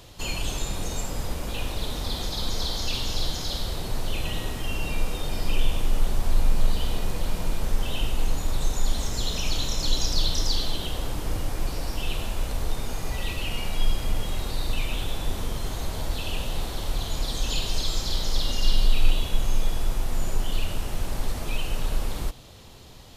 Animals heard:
Blackburnian Warbler, Hermit Thrush, Ovenbird, Red-eyed Vireo, Winter Wren